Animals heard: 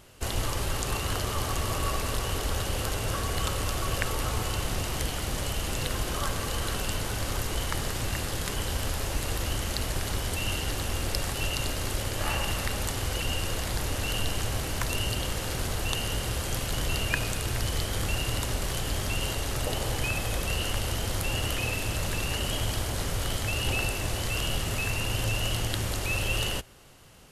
Canada Goose, unidentified bird